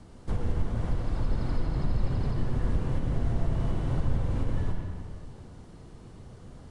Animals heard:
Dark-eyed Junco, Red-breasted Nuthatch